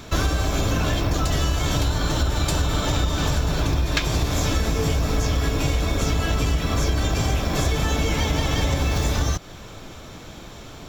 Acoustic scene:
bus